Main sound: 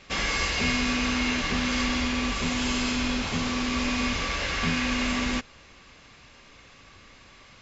slide rail